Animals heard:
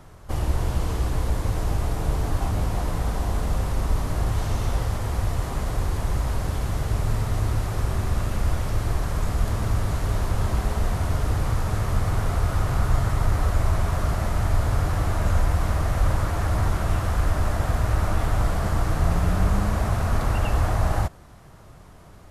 Baltimore Oriole